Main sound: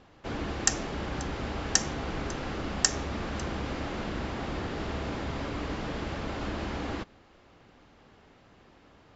valve